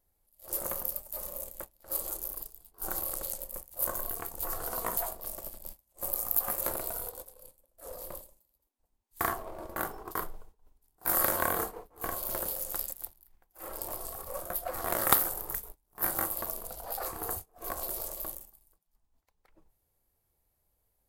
d100roll(GATE)
A 100-sided die (kind of like a golf ball with a few BBs inside) is rolling on a hard surface in front of a small recorder. Lots of panning action here.The sound has been gated lightly for noise reduction.
dice, panning, exotic, rolling